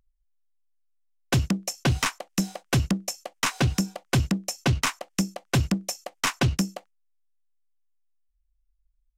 halfstep171bpm
I made this beat in Ableton Live. It's half-step drum and bass.